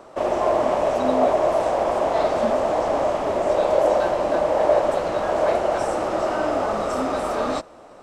Taipei MRT Songjiang Nanjing metro station
Taipei MRT field recording with ten-years old Zoom H2 handy recorder.
h2, zoom, mrt, field-recording, taipei